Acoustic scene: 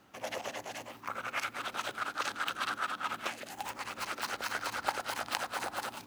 restroom